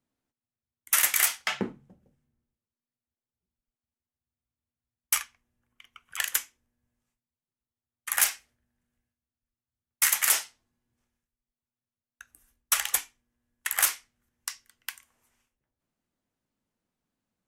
winchester 30-30 lever action EJECT
winchester lever action 30-30
eject rounds on floor